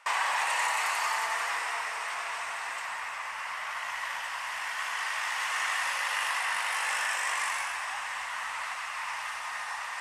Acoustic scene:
street